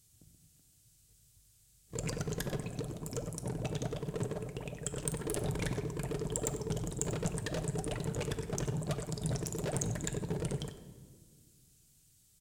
stereo bubbles (straw)
bubbles- made with a straw and recorded just below the water surface.
2x piezo hydrophone-> TC SK48
bubbles, bubble, straw, piezo, stereo, straw-bubbles, hydrophone, underwater